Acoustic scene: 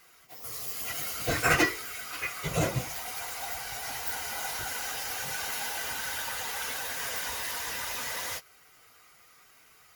kitchen